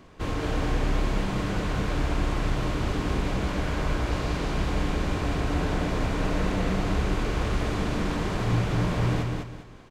Thailand hotel hallway heavy ventilation hum +distant voices, man spits middle
hallway, hotel, hum, Thailand